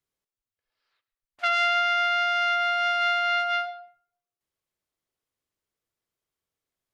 Part of the Good-sounds dataset of monophonic instrumental sounds.
instrument::trumpet
note::F
octave::5
midi note::65
good-sounds-id::2847
F5, neumann-U87, single-note